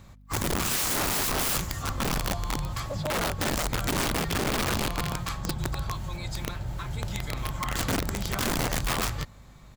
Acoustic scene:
car